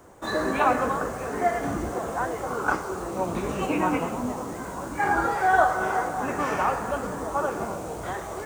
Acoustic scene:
park